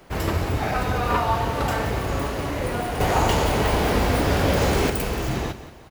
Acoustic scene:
subway station